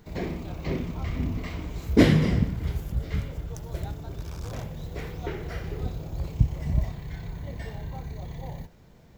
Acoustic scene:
residential area